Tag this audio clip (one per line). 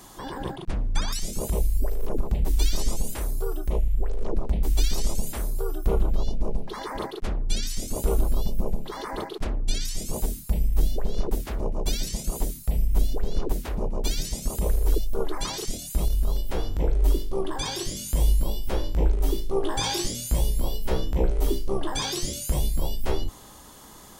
techno
rhythm
step
110
loop
Jiggerwurst
bpm
club
rock
beat
hip
Drum
jazz
edm
hydrogen
dub
rap
trap
hop
music
house